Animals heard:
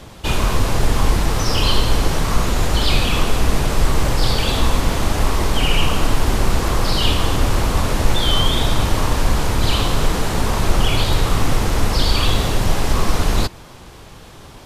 Eastern Chipmunk, Eastern Wood pewee, Red-eyed Vireo